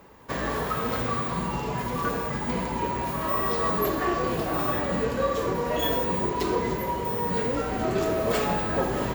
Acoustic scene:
cafe